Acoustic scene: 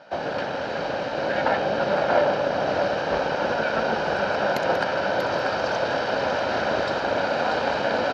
residential area